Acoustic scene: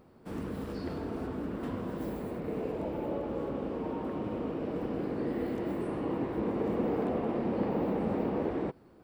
subway station